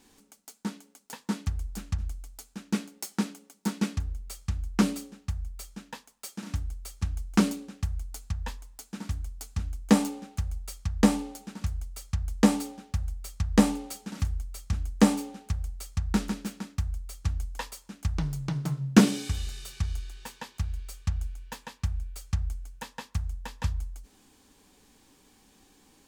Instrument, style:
drum kit, afrobeat